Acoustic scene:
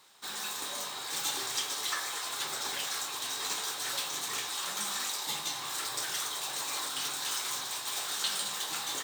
restroom